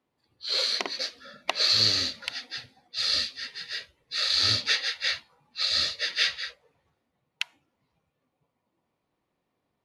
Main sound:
sniff